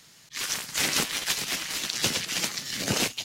delphis FOLIE 1
crisp, crunch, fx, paper